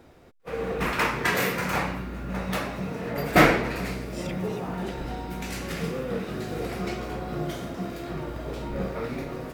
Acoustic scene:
cafe